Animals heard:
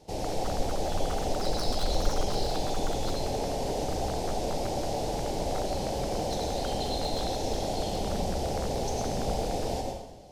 Fox Sparrow, MacGillivray's Warbler